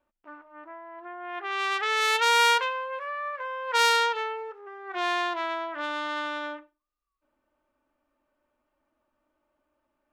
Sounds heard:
trumpet, brass instrument, musical instrument, music